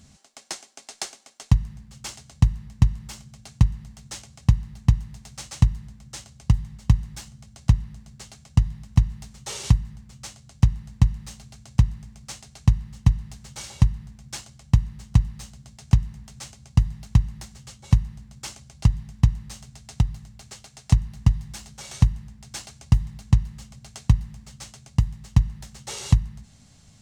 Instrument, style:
drum kit, funk